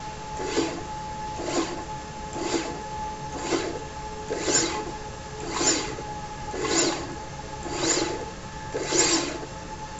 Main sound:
slide rail